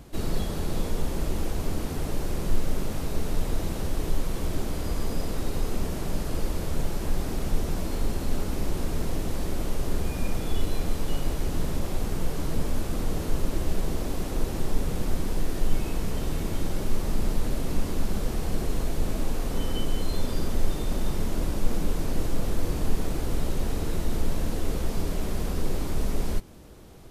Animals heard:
Black-throated Green Warbler, Hermit Thrush, Winter Wren